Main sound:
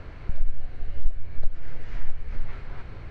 mosquito